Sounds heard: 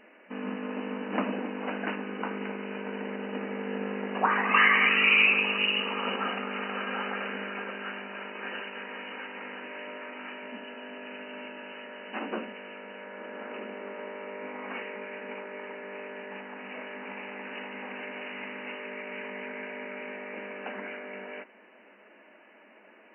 coffee machine, running water, window open close